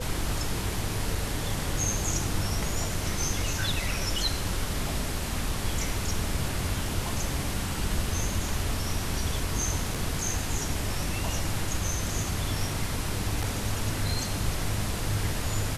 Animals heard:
Buff-throated Saltator, Yellow-crowned Euphonia